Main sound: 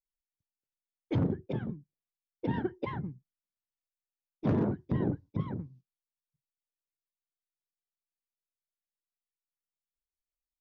cough